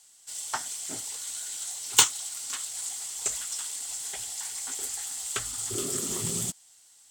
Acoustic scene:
kitchen